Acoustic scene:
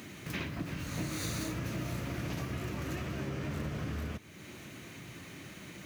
bus